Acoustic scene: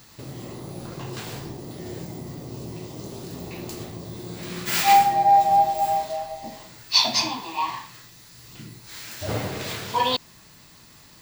elevator